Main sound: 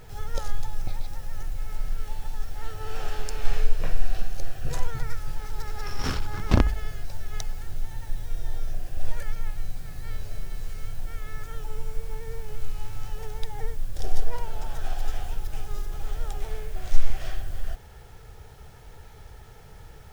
mosquito